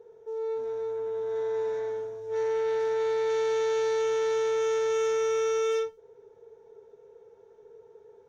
Saxophone hoarse sound.
Amostra de som de nota de saxofone longa, arranhada, vibrada.